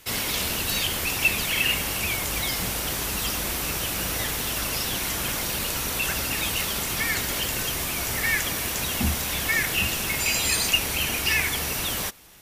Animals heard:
Gray-backed Camaroptera